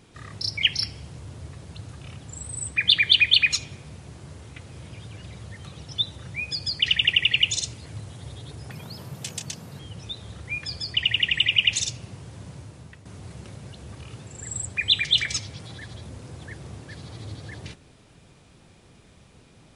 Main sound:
insect buzz